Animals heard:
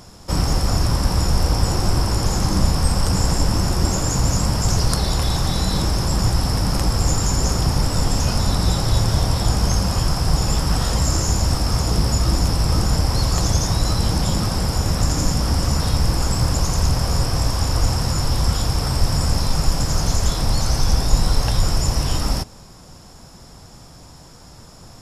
American Crow, Black-capped Chickadee